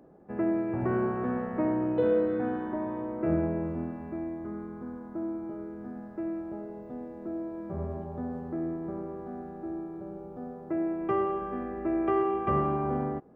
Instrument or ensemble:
solo piano